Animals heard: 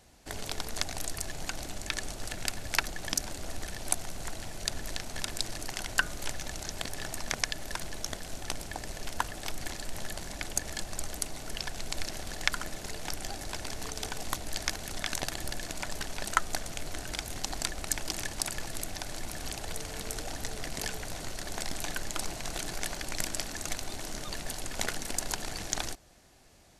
Hawaiian Petrel